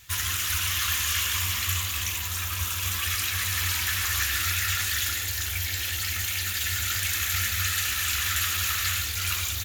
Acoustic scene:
restroom